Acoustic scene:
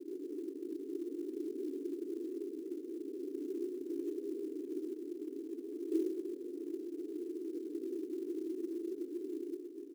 subway